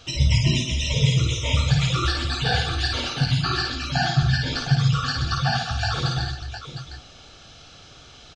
DISTOPIA LOOPZ 042 80 BPM
DISTOPIA LOOPZ PACK 02 is a loop pack. the tempo can be found in the name of the sample (60, 80 or 100) . Each sample was created using the microtonic VST drum synth with added effects: an amp simulator (included with Cubase 5) and Spectral Delay (from Native Instruments). Each loop has a long spectral delay tail and has some distortion. The length is exactly 20 measures at 4/4, so the loops can be split in a simple way, e.g. by dividing them in 20, 10 or 5 equal parts.
bpm, delay, distortion, loop, rhytmic